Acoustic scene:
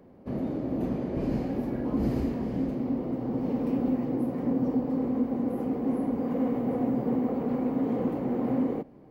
subway